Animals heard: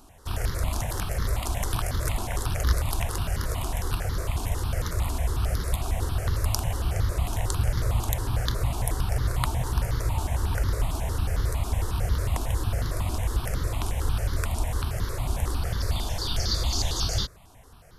Ovenbird